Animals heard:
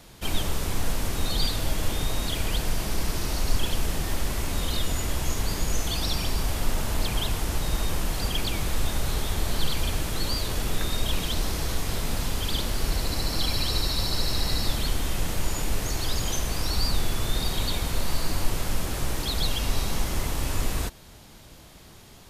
Black-throated Blue Warbler, Blackburnian Warbler, Brown Creeper, Eastern Wood pewee, Pine Warbler, Red-eyed Vireo